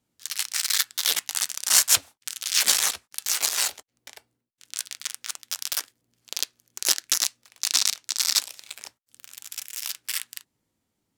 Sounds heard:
domestic sounds and home sounds